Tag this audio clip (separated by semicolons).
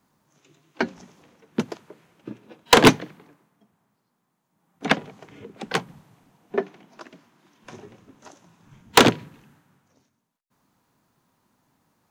open; door; footsteps; close